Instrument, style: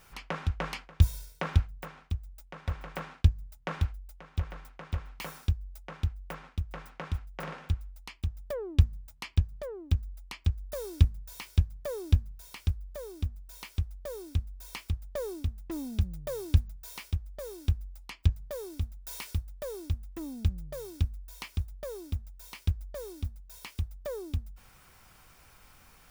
drum kit, afrocuban